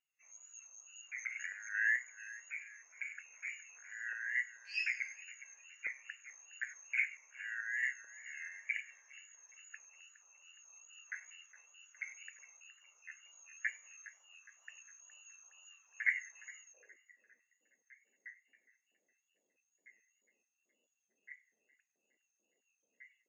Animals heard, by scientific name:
Dendropsophus minutus, Leptodactylus podicipinus, Pithecopus azureus